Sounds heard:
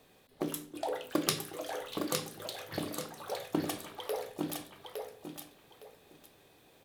bathtub (filling or washing), water, splash and splatter, liquid, domestic sounds and home sounds